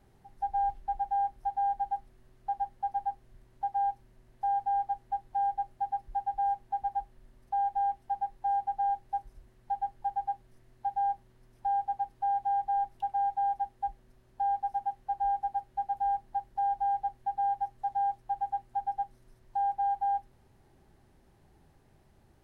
Morse code from morse code generator. It says 'Paul is awesome Mike is a dope etc...' Zoom h1